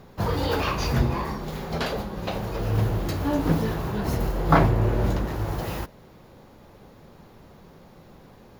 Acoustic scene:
elevator